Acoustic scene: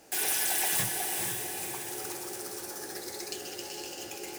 restroom